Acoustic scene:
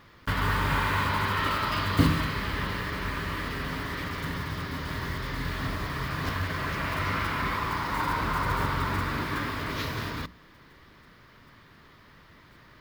street